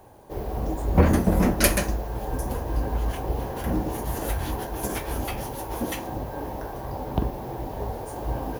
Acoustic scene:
kitchen